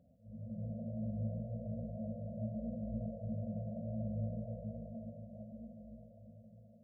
ambient horror, well maybe it would be use it to create suspense. Recorded whit LMMS (Linux MultiMedia Studio)
macabre, dramatic, haunted, spooky, background-sound, terror, suspense, Gothic, bogey, sinister